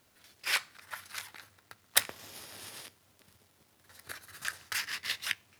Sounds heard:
fire